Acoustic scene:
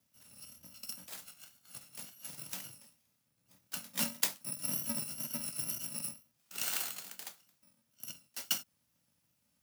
restroom